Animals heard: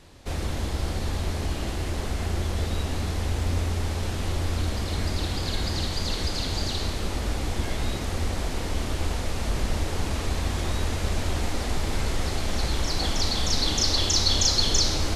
Eastern Wood-Pewee, Ovenbird, White-breasted Nuthatch